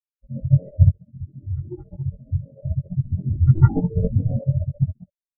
grain002atonal
Granular electronic industrial beat/sound.
ambient, atonal, dark, electronic, granular, industiral, loop